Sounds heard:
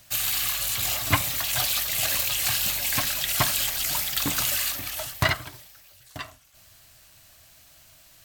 sink (filling or washing), water tap and faucet, domestic sounds and home sounds